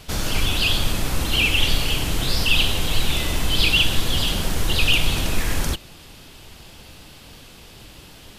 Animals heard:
Red-eyed Vireo